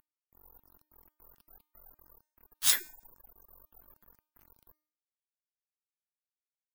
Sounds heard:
sneeze, respiratory sounds